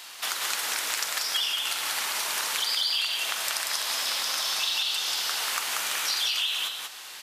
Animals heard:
Ovenbird, Red-eyed Vireo